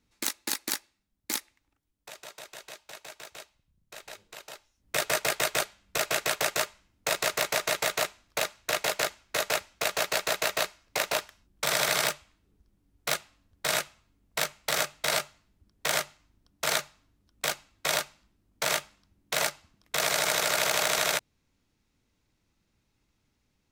canon camera various clicks
various versions of taking photos on a modern canon camera, i think it was the DXMKII or sth?
canon, click, photography